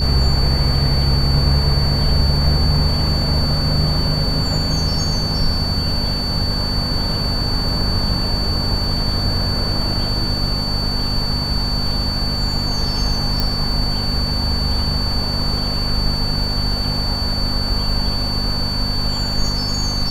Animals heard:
Brown Creeper, Red-eyed Vireo